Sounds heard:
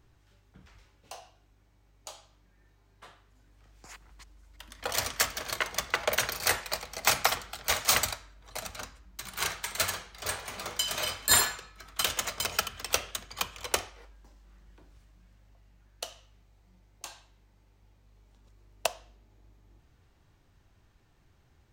cutlery dishes, light switch